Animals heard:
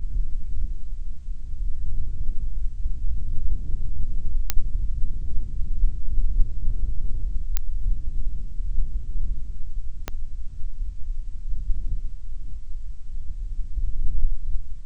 Band-rumped Storm-Petrel